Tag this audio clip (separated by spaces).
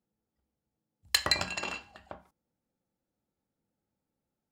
Drop Foley Kitchen-sounds Mug